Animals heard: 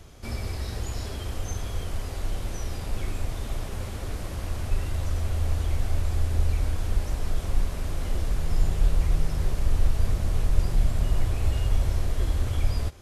Song Sparrow